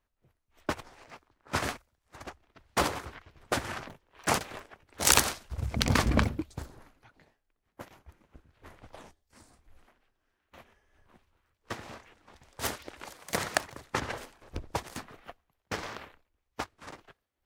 footsteps heavy rubber boots forest breaking branches1
boots, branches, breaking, footsteps, forest, heavy, rubber